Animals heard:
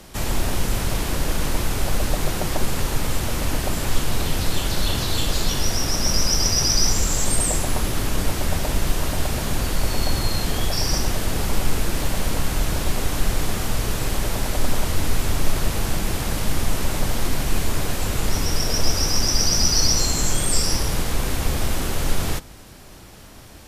Black-throated Green Warbler, Blackburnian Warbler, Ovenbird